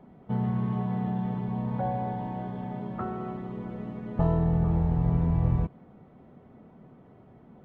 Old vinyl piano song, vintage. A very old piano track I composed. Recorded and mastered through audio software, no factory samples. Recorded in Ireland.